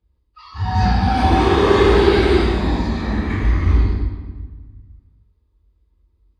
A monster roaring.
Source material recorded with either a RØDE Nt-2A or AKG D5S.